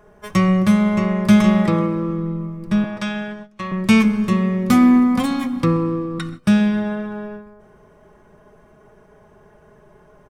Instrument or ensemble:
acoustic guitar